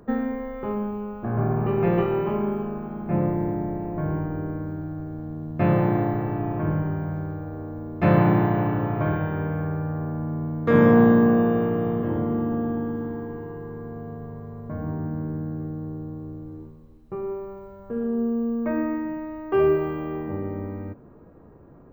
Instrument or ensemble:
solo piano